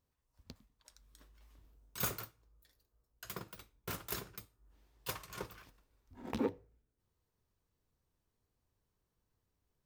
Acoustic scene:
kitchen